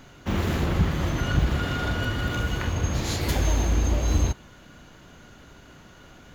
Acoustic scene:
street